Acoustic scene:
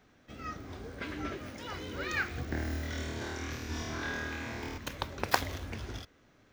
park